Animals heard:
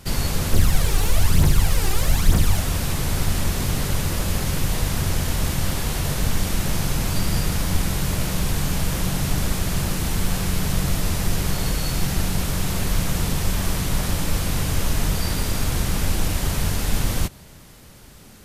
Black-throated Green Warbler